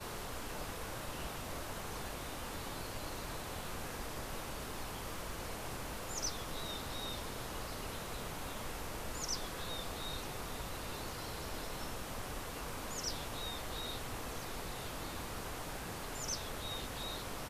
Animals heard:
Mountain Chickadee, Yellow-rumped Warbler